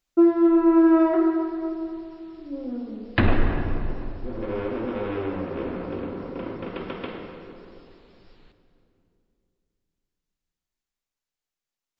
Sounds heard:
thump and thud